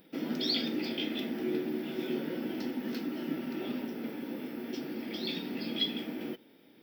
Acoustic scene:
park